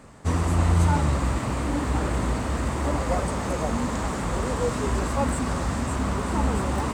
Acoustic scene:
street